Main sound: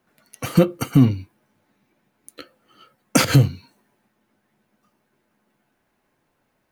cough